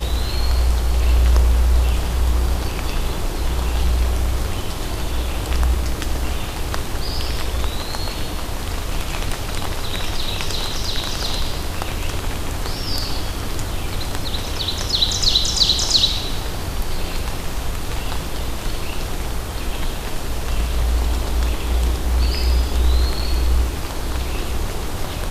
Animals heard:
Eastern Wood pewee, Ovenbird